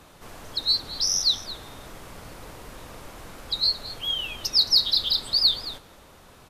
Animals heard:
Fox Sparrow